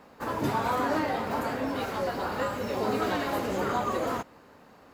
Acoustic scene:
cafe